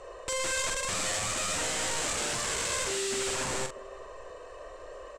Pad riff 4
riff, 4, pad